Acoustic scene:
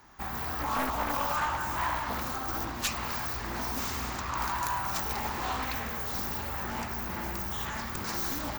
restaurant